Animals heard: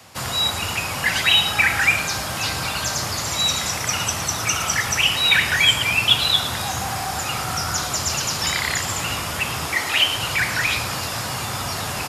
Variable Sunbird, Yellow Bishop